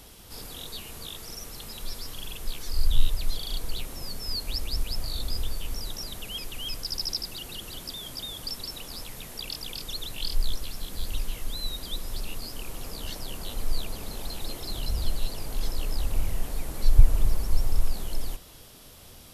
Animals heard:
Eurasian Skylark, Hawaii Amakihi